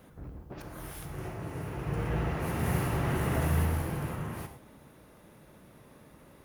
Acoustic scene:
bus